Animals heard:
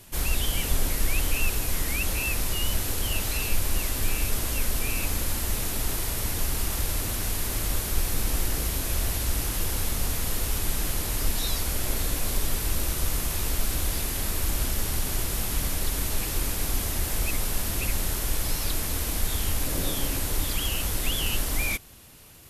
Chinese Hwamei, Hawaii Amakihi